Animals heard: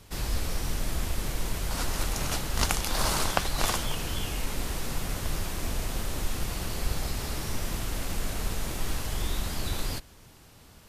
Black-throated Blue Warbler, Veery